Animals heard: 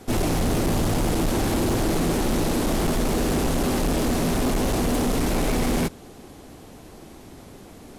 White-breasted Nuthatch